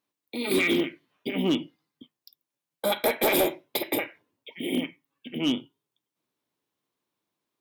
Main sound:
throat clearing